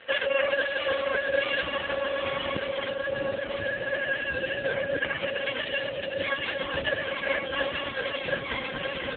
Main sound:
mosquito